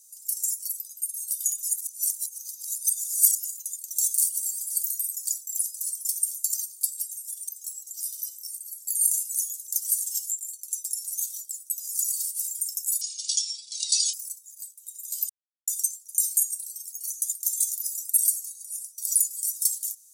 Glass shard tinkle texture
A seamlessly looping, composited edit of me pouring small glass fragments on to a pile of shattered glass. The sound is composed of 11 copies of the same recording, each with unique panning, volume, start offset and attack transient shaping.
This sound should be good for pretty much any sound design use where you need to layer in a sustained tinkling / jingling texture. It will work neat for "coin drop" type sounds for video game use, if you cut out small segments and apply envelope shaping to those. Or just treat the entire sound with a massive reverb for some "Crystal Cave" vibes :)
If you find some use for this sound in your project, I would love to check it out. Please leave link to yours in the comments! <3
coin, glass, texture